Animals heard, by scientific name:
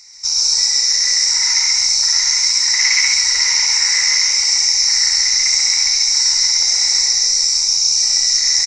Boana albopunctata, Boana lundii, Physalaemus cuvieri